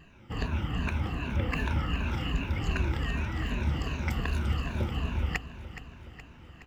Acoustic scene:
park